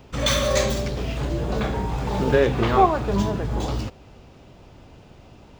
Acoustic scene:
restaurant